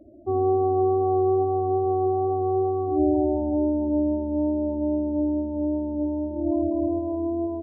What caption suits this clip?
Create010B Pinkextreme
This Sound Was Created Using An FM7 Program Keyboard. Any Info After The Number Indicates Altered Plugin Information. Hence A Sound Starts As "Create" With A Number Such As 102-Meaning It Is Sound 102. Various Plugins Such As EE, Pink, Extreme, Or Lower. Are Code Names Used To Signify The Plugin Used To Alter The Original Sound. More That One Code Name Means More Than One Plugin.
Mood, Dark, Scifi, Ambient